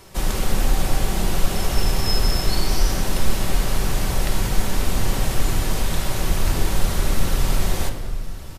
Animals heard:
Black-throated Green Warbler